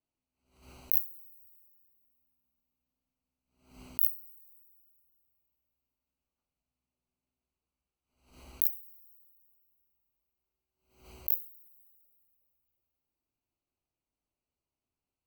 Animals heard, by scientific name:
Phaneroptera nana